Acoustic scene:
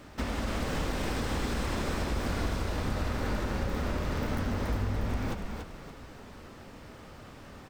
street